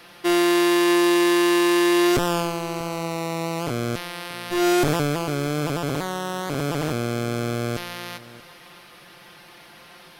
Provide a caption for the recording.
APC-Drunk556
APC, diy, Lo-Fi, noise